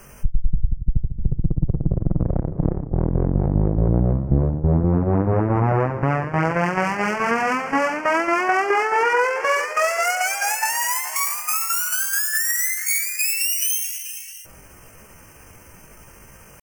Pitch Rising D.
A rising pitch modulation starting in D and ending in a higher octave D.